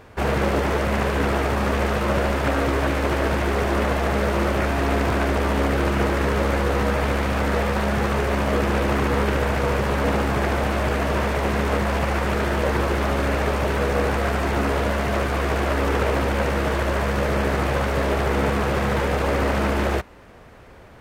Airplane Sound
A sound of a fan up close sounding like an airplane.